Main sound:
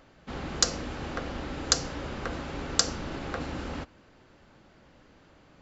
valve